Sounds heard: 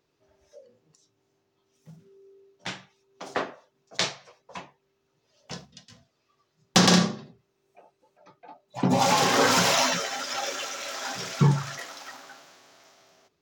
footsteps, toilet flushing